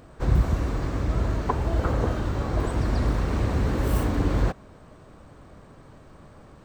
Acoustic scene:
street